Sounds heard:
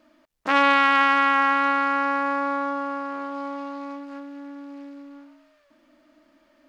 trumpet, brass instrument, musical instrument, music